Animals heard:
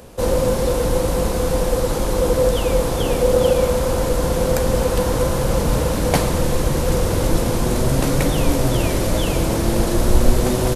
Northern Cardinal